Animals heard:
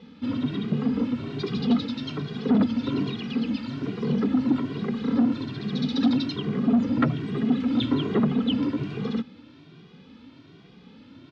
Mariqua Sunbird, Scarlet-chested Sunbird